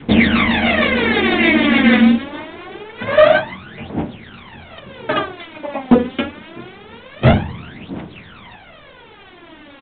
doppler coche y coche aparcando lluvia
car, rain, doppler